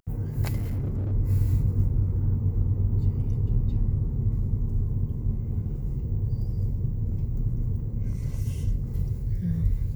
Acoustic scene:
car